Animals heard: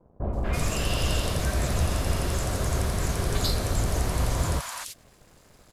Red-winged Blackbird